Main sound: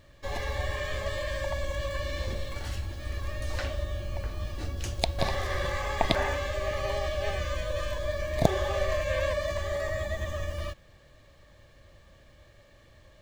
mosquito